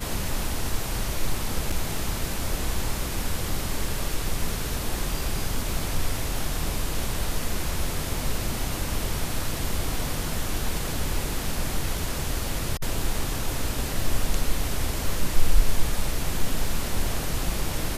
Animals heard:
Black-throated Green Warbler